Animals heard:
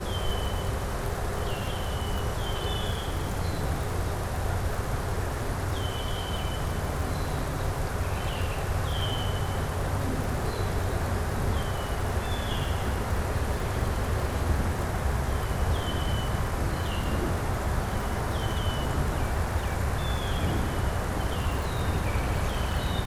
Red-winged Blackbird